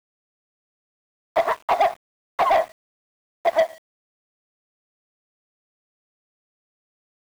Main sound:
cough